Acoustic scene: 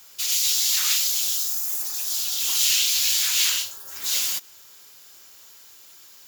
restroom